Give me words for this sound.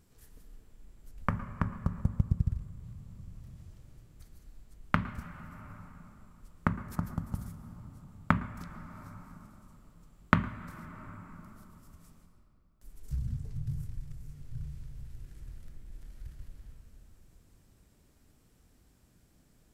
Tennis ball rolling on a stone bathroom floor and inside a bathtub.
bathtub, tub, floor, ball, pd, bathroom, rolling, tennis, stone